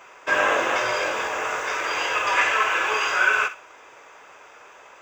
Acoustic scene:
subway